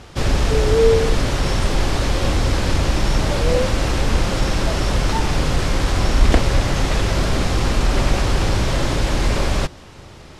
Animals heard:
White-tipped Dove